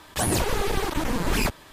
winder-grind-1
This sound was ripped from a recording session using a circuit bent toy laser gun.
1/2 circuit bent winder grind sounds from my Circuit Bent Sound Pack II.